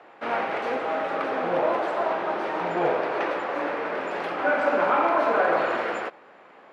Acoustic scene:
subway station